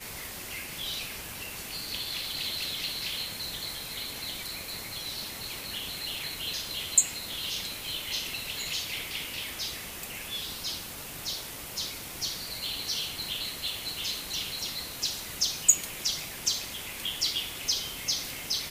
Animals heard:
Gray Apalis, Northern Double-collared Sunbird